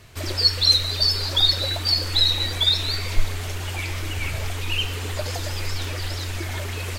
Birds singing at stream
Beautiful forest ambient: birds are singing and a stream flows
nature, ambience, birdsong, water, spring, forest, ambient, birds, field-recording, stream